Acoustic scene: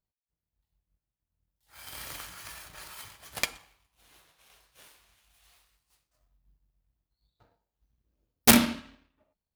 restroom